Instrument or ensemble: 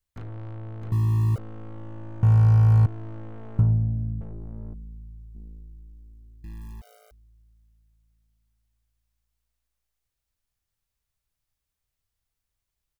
contrabass